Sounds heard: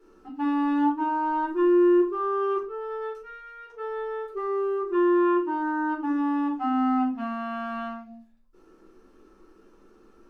wind instrument and woodwind instrument, musical instrument, music